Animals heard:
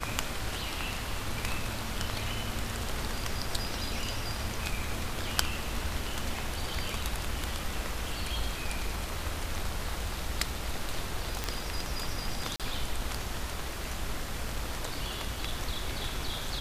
American Robin, Ovenbird, Red-eyed Vireo, Yellow-rumped Warbler